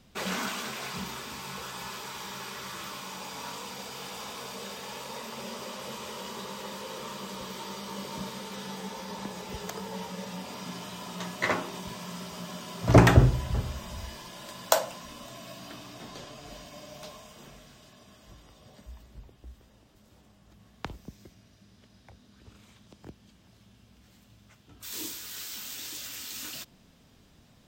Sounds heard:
door open close, footsteps, light switch, running water, toilet flushing